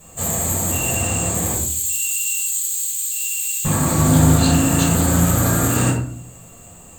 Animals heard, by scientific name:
Oecanthus pellucens